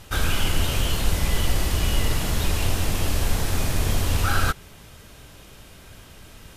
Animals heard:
American Crow, Great Crested Flycatcher, Hermit Thrush